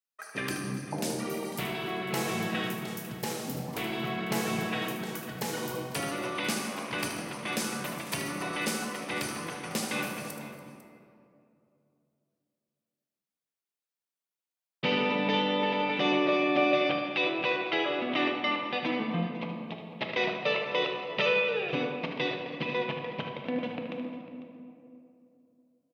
Music Pieces
Some loop-able and transition sound pieces made by me using sound bites from Jason Levin. Some are Loop-able and some are stand alone, If you make anything please share it, I'd love to see it :)